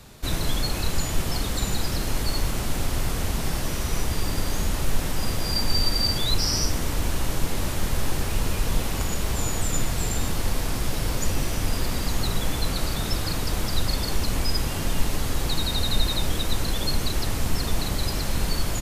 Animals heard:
Black-throated Green Warbler, Golden-crowned Kinglet, Swainson's Thrush, Winter Wren